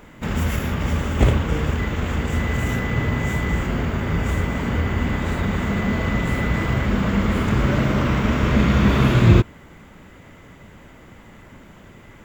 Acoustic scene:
street